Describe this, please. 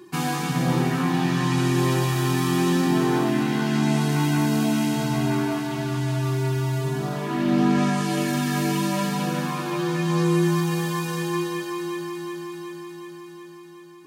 Ambient Chords 4
texture, pad, synthesizer